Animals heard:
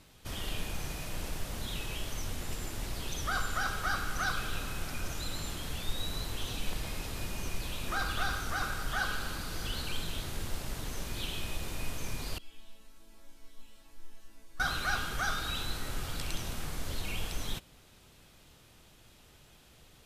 American Crow, Cedar Waxwing, Eastern Wood pewee, Red-eyed Vireo, Tufted Titmouse